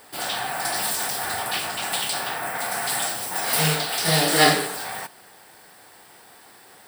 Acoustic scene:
restroom